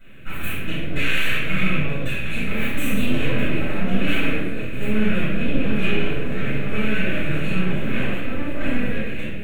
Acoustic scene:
restaurant